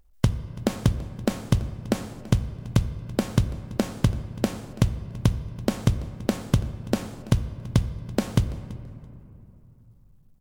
A drum pattern in 5/5 time. Decided to make an entire pack up. Any more patterns I do after these will go into a separate drum patterns pack.
pattern, full, 4, 5-4, kit, 5, drum